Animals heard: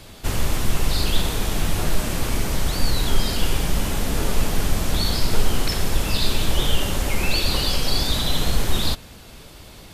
Eastern Wood pewee, Hairy Woodpecker, Mourning Warbler, Red-eyed Vireo, Scarlet Tanager